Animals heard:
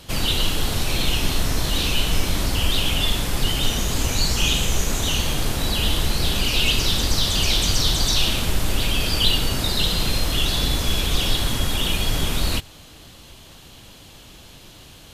Black-and-white Warbler, Ovenbird, Red-eyed Vireo, White-throated Sparrow